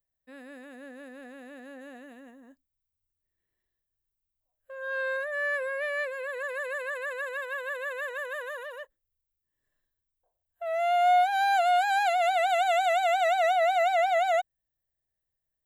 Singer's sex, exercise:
female, long tones